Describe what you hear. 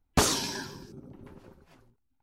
video game sounds games
games, sounds, video